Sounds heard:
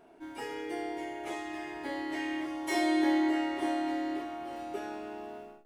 harp, musical instrument, music